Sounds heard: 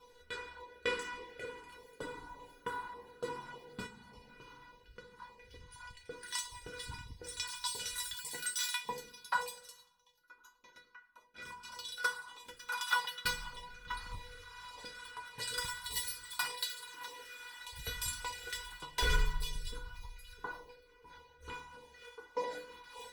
door open close, footsteps, keychain